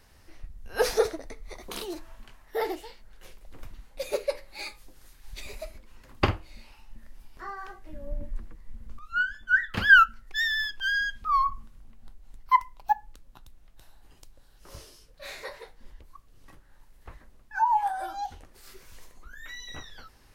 8-00 Atmosphere of children
Atmosphere of children
atmosphere, cz, panska